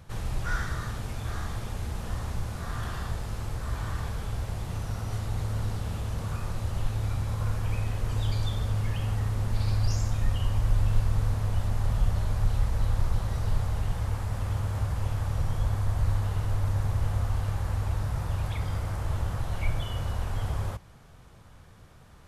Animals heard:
American Crow, Gray Catbird